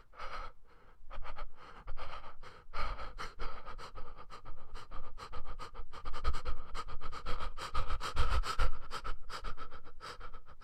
Panicked Breathing
breathing, creepy, disturbing, evil, ghost, ghostly, haunting, horror, panicked, panicked-breathing, scary